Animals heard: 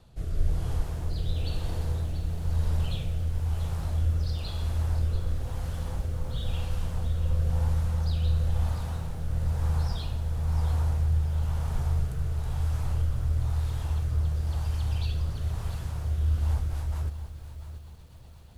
Ovenbird, Red-eyed Vireo